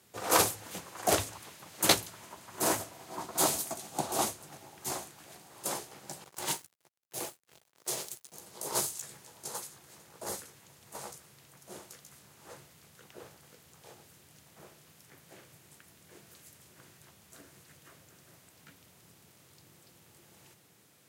Marching off
MS stereo direct to ProTools with 2 AKG 414 mics, focusrite pre-amps. Walking with boots on gravel around the mics and then off into the night. January in Provence - peculiar ambiance
crunch, feet, disappear, marching, night, distance, provence, gravel